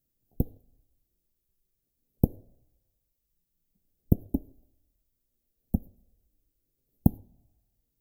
Hits to the mat
box, boxing, mat, Hits